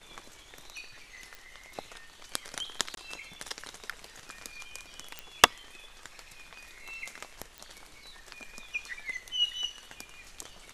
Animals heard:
Iiwi